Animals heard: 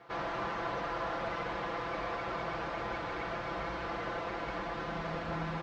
Great Crested Flycatcher